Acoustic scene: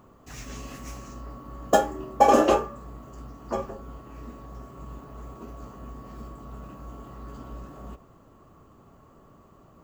kitchen